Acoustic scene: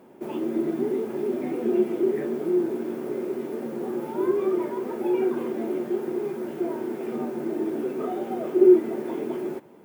park